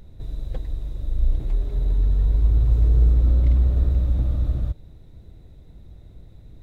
recording of getting into a car and driving away at night
driving, keys, engine, car, car-door, crickets, auto, night, slam, accelerate